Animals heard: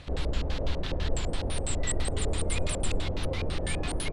Yellow-backed Oriole, unidentified bird